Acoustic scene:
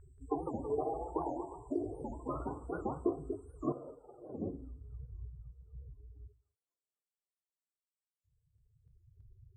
kitchen